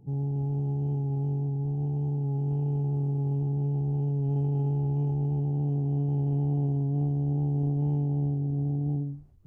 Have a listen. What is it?
GdlV Voice 2: D♭3
Unprocessed male voice, recorded with a Yeti Blue
human, male